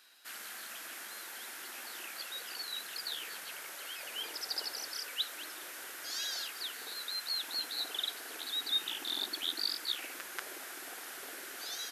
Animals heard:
Eurasian Skylark, Hawaii Amakihi, Warbling White-eye